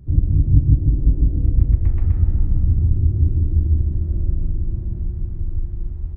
Metal Board Wobble Stretch Ambience
A stretched out sample of a big wobbling metal board, good for spooky ambiences.
Stretch, Ambience, Metal, Board, Wobble